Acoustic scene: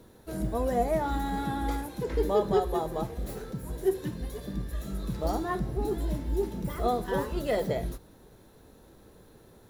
restaurant